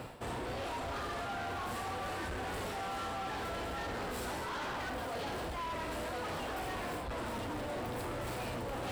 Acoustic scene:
crowded indoor